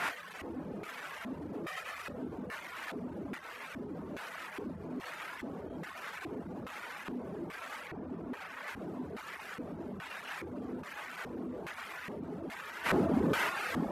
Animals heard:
White-crowned Sparrow